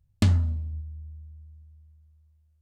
Yamaha Beech Custom Tom Low
Hard stick hit on Yamaha Beech Custom drum kit tom